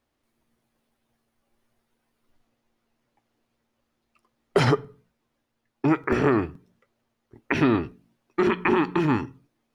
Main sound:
throat clearing